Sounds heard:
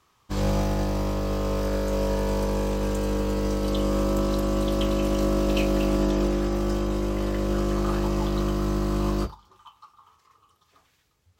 coffee machine